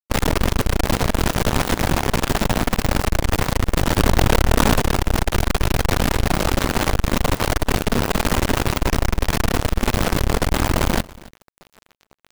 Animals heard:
Clark's Nutcracker